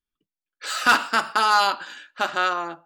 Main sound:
laughter